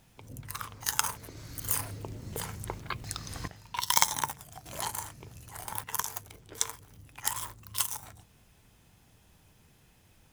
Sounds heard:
chewing and mastication